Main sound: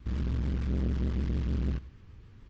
fan